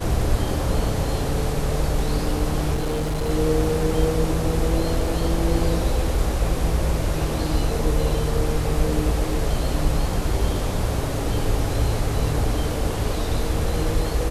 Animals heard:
American Goldfinch